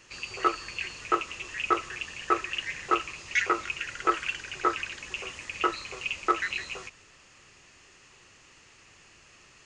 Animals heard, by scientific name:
Boana bischoffi, Boana faber, Boana leptolineata, Elachistocleis bicolor, Sphaenorhynchus surdus